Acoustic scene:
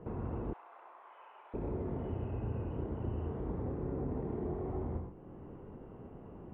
street